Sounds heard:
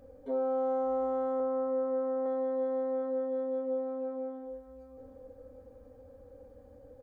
wind instrument and woodwind instrument, musical instrument, music